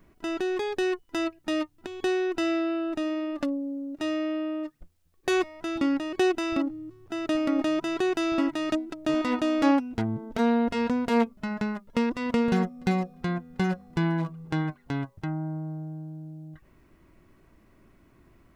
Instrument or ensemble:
acoustic guitar